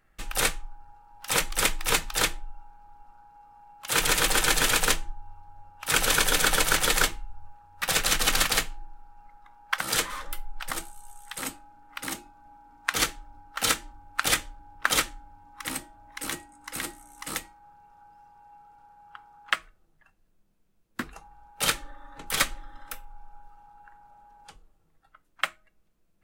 Typing sounds from my IBM Electric Typewriter Model 85 (the 65 and 95 will sound the same, typing mechanism and keyboard are identical between machines) with the typewriter turned on, first 4 snaps are my snapping my fingers followed by flipping both power switches and beginning typing. There are also sounds of the typing element and carriage moving in this recording as well.